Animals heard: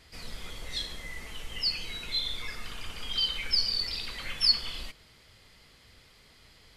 Apapane